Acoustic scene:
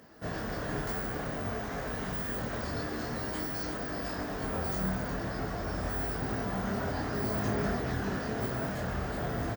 bus